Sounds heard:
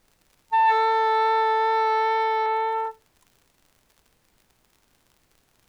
wind instrument and woodwind instrument, musical instrument, music